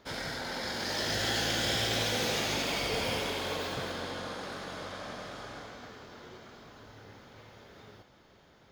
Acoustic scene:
residential area